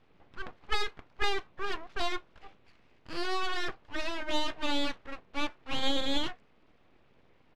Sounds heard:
speech, human voice